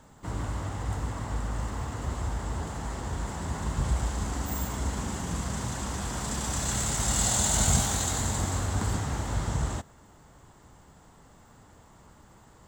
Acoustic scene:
street